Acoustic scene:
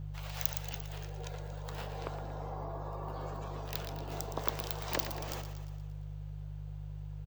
elevator